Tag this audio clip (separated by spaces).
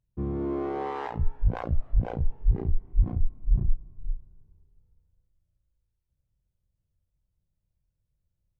bass sounddesign